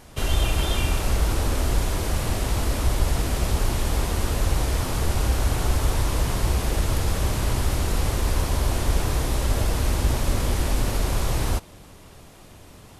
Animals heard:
Veery